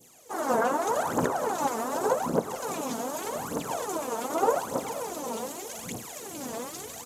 br Thunder1
Recorded in Colorado mountains with some great echos.
field-recording, thunder